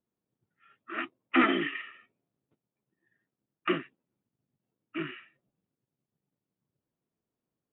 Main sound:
throat clearing